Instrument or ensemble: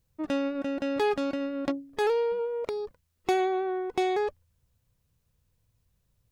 acoustic guitar